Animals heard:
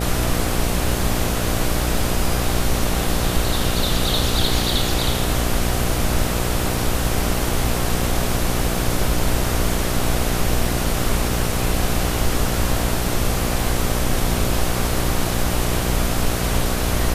Black-throated Green Warbler, Ovenbird